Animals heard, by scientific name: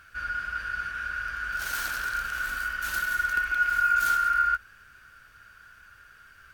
Quesada gigas